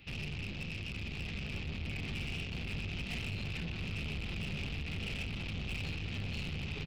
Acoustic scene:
subway